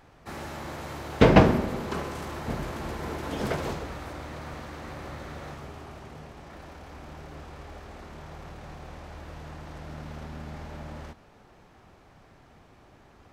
An excavator is moving rubble from a container to a truck's belly.
Recorded with Zoom H2. Edited with Audacity.
excavator, mechanical, hydraulic, machine, trash, engine, rubble